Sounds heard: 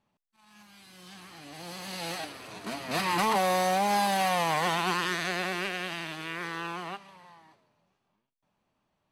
motorcycle, motor vehicle (road), vehicle